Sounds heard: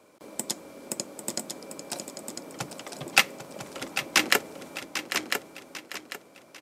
computer keyboard, typing, domestic sounds and home sounds